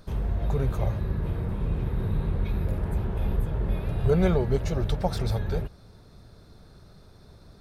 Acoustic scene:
car